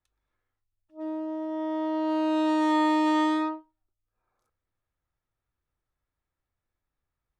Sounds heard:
wind instrument and woodwind instrument, musical instrument, music